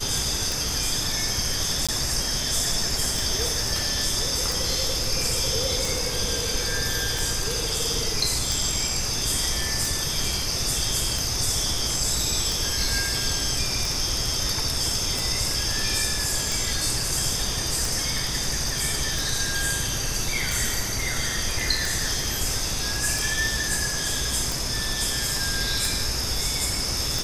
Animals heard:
Amazonian Motmot, Buff-throated Woodcreeper, Cinereous Tinamou, Hauxwell's Thrush, Little Tinamou